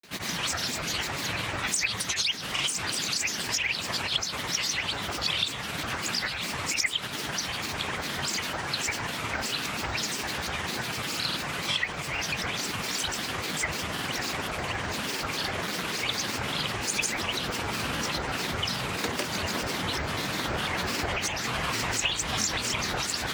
19072014 early saturday morning
An early Saturday morning with lots of birds, traffic, and a car pulling out of drive. Quite simple really
birds, field-recording, traffic, morning, ambience, car